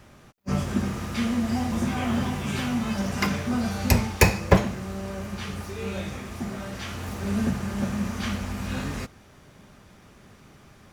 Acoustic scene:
cafe